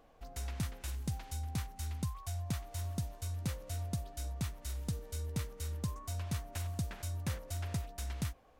A light loop with some stereo effects